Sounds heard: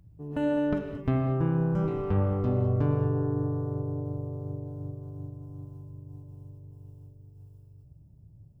guitar, plucked string instrument, musical instrument, music